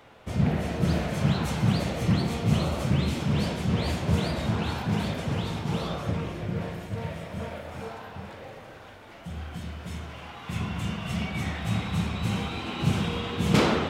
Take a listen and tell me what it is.
Explosions, football's chants in street celebration (in the Boca Juniors fan national day) (12-12-2012)
Street celebration for the Boca Juniors fans' national day (First celebration in December 12, 2012), in the center of Mendoza, Argentina. Explosions, football's chants, etc.
Festejo callejero por en día nacional del hincha de Boca Juniors (primera celebración 12-12-2012), en el centro de Mendoza, Argentina. Explosiones, cánticos de fútbol, etc.
soundscape, explosions, fuegos, ambient, cars, people, Boca, traffic, artificiales, horns, futbol, city, fireworks, crowd, soccer, field-recording, Celebration, street, ambience, noise